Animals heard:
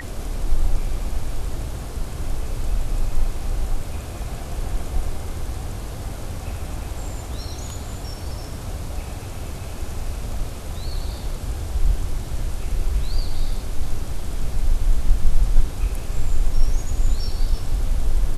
Brown Creeper, Eastern Phoebe